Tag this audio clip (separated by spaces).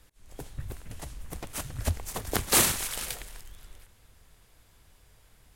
branches leaf run sprint steps stop wood